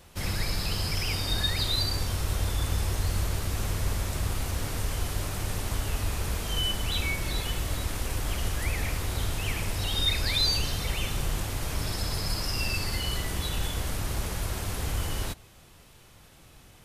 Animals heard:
Black-headed Grosbeak, Hermit Thrush, Orange-crowned Warbler